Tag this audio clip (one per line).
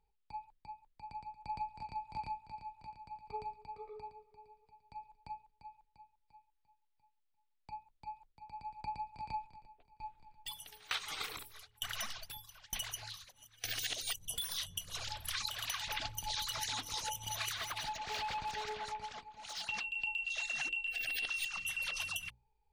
growl
delay
granular
synth
bell
electronic
experimental
glitch
processed
wobble
electro